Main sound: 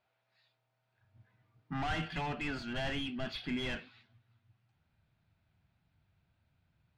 throat clearing